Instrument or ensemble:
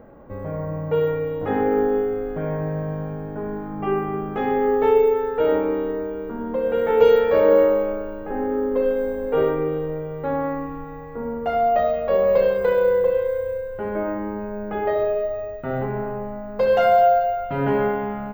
solo piano